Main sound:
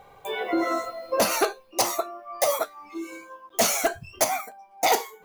cough